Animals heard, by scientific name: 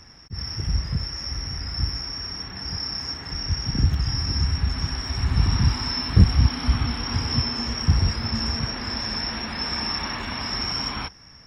Truljalia hibinonis